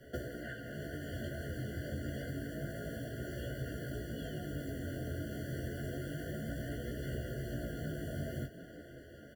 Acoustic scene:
residential area